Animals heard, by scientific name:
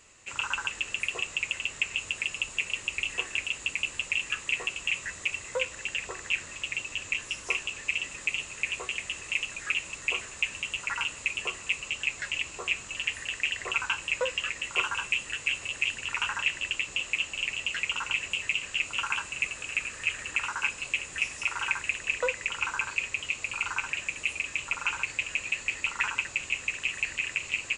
Boana bischoffi, Boana faber, Boana prasina, Sphaenorhynchus surdus